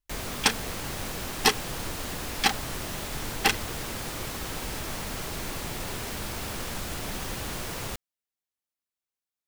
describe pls
Clock Close Mic
A close mic'd tick tock of a clock. Recorded with an NTG2 and H4N, cleaned with RX.
Clock, UI, Tick, Mechanism